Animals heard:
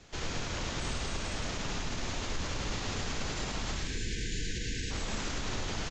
Golden-crowned Kinglet